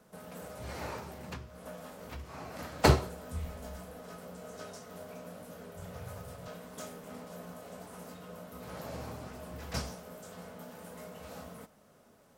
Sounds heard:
running water, wardrobe drawer open close